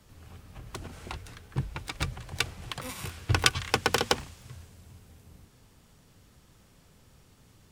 chair sitting 1
By request.
Foley sounds of person sitting in a wooden and canvas folding chair. 1 of 8. You may catch some clothing noises if you boost the levels.
AKG condenser microphone M-Audio Delta AP
creek, sit, soundeffect, foley, wood, chair